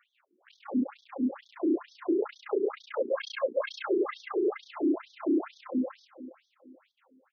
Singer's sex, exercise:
female, arpeggios